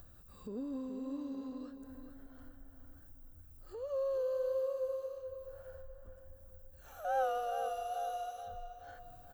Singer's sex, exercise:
female, long tones